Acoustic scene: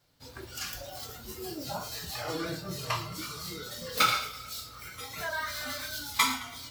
restaurant